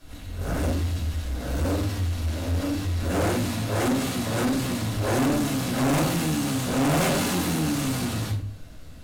V8 Lotus Sports Car Auto Engine Revs
Sports car revving engine. Thanks to user wikusv for the recording. I did some de-clipping and M-S matrixing to turn it into a stereo file.
revving, sports-car, car-engine, engine-revs